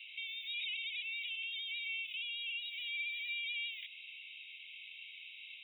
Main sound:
mosquito